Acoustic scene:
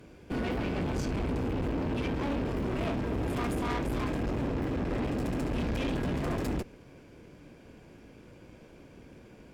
subway